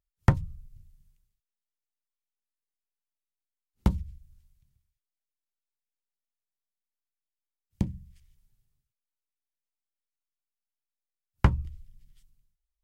Placing a bullet on a card table.
bullet, gun, place, table